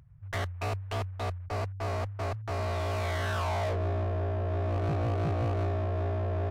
Some more Monotron-Duo sounds.
Still using the same settings as on the previous sound. Just playing with the filter on the monotron.